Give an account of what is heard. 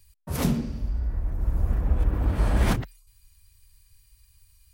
Dark Magic Cast Loop Short
Cast, Magic, Short, Loop, Dark